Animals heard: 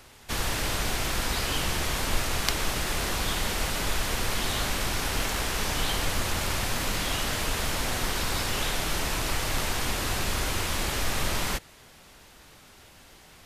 Red-eyed Vireo